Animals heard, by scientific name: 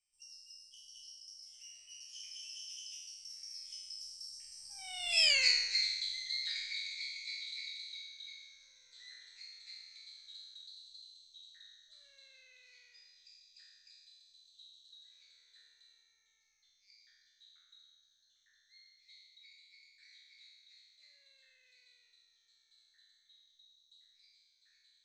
Dendropsophus minutus, Dendropsophus nanus, Physalaemus albonotatus, Pithecopus azureus